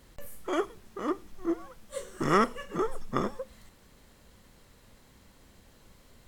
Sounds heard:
laughter, human voice